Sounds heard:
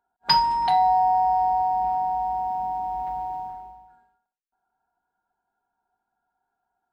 doorbell, door, domestic sounds and home sounds, alarm